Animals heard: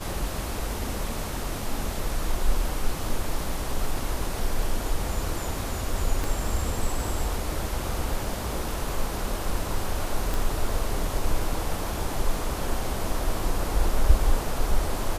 Golden-crowned Kinglet